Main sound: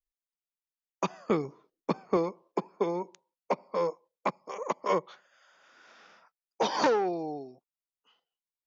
cough